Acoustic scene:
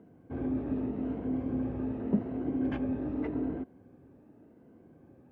bus